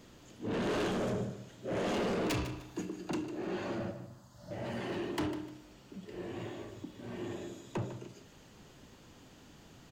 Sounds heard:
wardrobe drawer open close